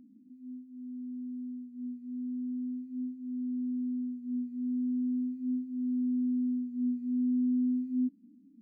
Moon-recording
I produced a song in sine curve about 250Hz with an amplitude 1,0000 ; 10 sec. I used the Audacity's effects. The first one was "normalize" ; the second one "phaser" with 4 phases 0,4 Hz ; 0 (deg.) ; 100 profundity ; 0 comeback (%). To finish i used the effect " melt into openning".
cours, Moon, recording